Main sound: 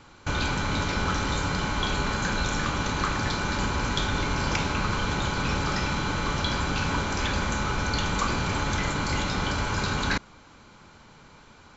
pump